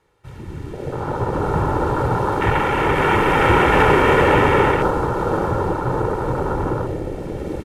Ambience EXT day beach medium waves 3 (estoril portugal)
waves, beach, zoom, portugal